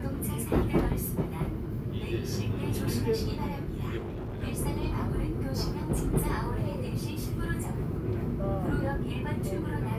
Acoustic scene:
subway